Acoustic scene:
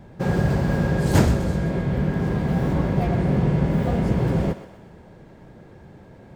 subway